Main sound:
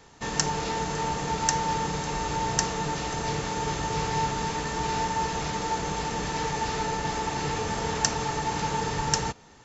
valve